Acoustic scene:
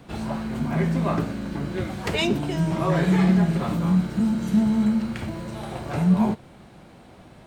crowded indoor